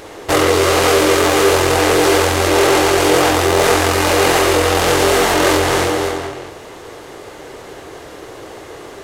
SemiQ leads 8.
This sound belongs to a mini pack sounds could be used for rave or nuerofunk genres
deep, delay, effect, experimental, fx, pad, sci-fi, sfx, sound, sound-design, sound-effect, soundeffect, soundscape